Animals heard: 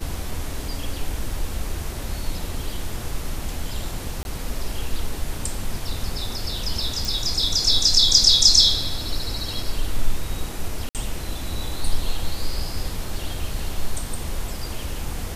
Black-throated Blue Warbler, Eastern Chipmunk, Eastern Wood pewee, Ovenbird, Pine Warbler, Red-eyed Vireo